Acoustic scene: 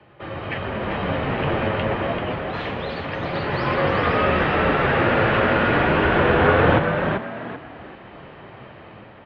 residential area